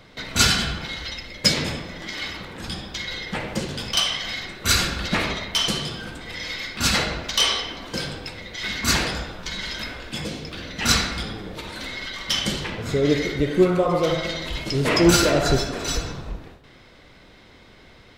Fitness room Posilovana AMB
Ambience of the fitness centre.
gym, fitness, centre, amb